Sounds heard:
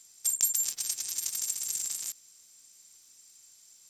coin (dropping), domestic sounds and home sounds